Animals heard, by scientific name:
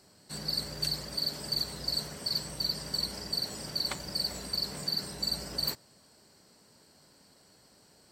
Gryllus pennsylvanicus